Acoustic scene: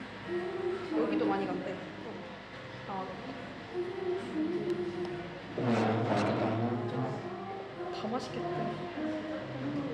cafe